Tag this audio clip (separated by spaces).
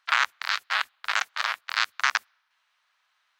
Sneaky Bottle Creak Walking Foley Tascam Sneaking Footsteps Steps Stealth Rubbing Sneak Creaking Walk